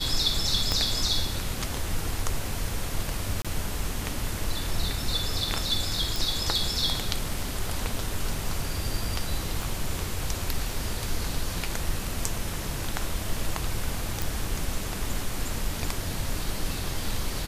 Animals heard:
Black-throated Green Warbler, Ovenbird